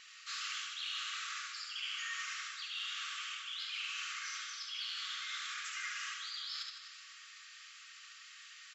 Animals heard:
Black-capped Chickadee, Red-eyed Vireo, White-breasted Nuthatch